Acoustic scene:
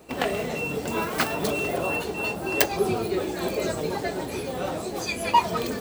crowded indoor